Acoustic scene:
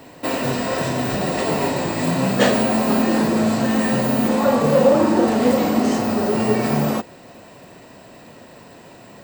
cafe